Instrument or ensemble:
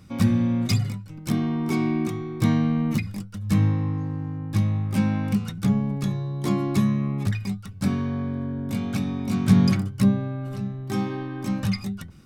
acoustic guitar